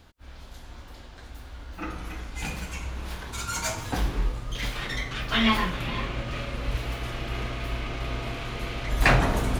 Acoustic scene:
elevator